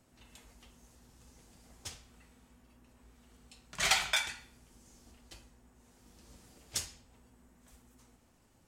opening the dishwasher and rattling some dishes for sounds for my stop-motion.